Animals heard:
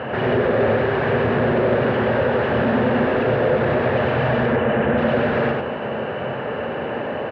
Northern Flicker